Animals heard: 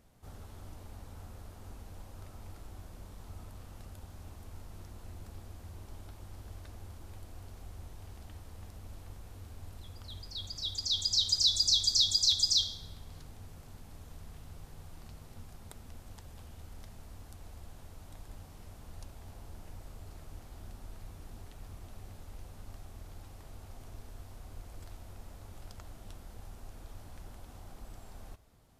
Hermit Thrush, Ovenbird